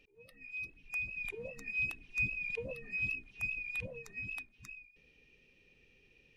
TONNA Julie 2015 2016 SpaceSounds-2
Theme : Not from the planet earth
Sound : Created with Audacity
Contents : two recorded sound that are modified
Pist 1 : recorded sound
An object striking metal regularly
Volume : 0dB
Copied the sound and put it just after in order to be longer (total : 5sec)
Effect : Noise reduction (noise reduction : 25db, sensitivity : 8, frequency smoothing : 0),
Pist 2 : recorded sound
Metal squeaking
Volume : +10dB
Copied the sound 4 times to have the same lenght as the first one, and merge them to be just 1 sound
Speed : x0,521 (to be the same lenght as the first sound = 5sec)
Copied the sound, inverse it, put it after the original one, and merge
Effect : Phaser (phases :12, dry/wet : 211, frequence LFO : 2,5, phase de départ LFO : 50, profondeur : 230, retour : 40%), Fade In, Fade Out
Typologie (Cf. Pierre Schaeffer) :
X’ (impulsion complexe) + V ( continu varié)
Morphologie (Cf. Pierre Schaeffer) :
1- Masse : Son seul complexe + son cannelé
2- Timbre harmonique : Acide